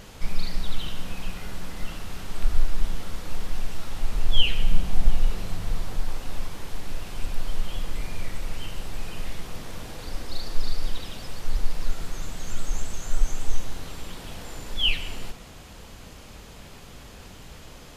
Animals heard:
Black-and-white Warbler, Brown Creeper, Chestnut-sided Warbler, Mourning Warbler, Rose-breasted Grosbeak, Veery